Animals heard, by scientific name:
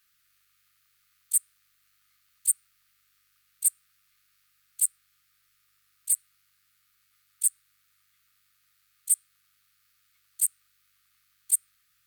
Eupholidoptera megastyla